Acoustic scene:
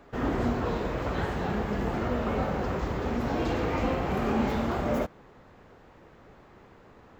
crowded indoor